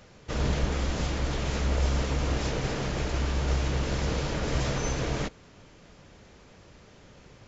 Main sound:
fan